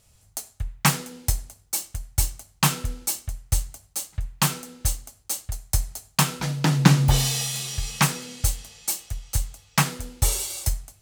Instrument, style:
drum kit, hiphop